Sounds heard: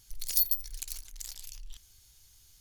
keys jangling, domestic sounds and home sounds